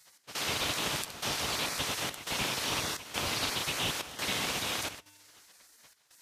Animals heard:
American Robin, Red-eyed Vireo